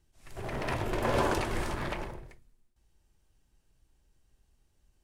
Rolling an office chair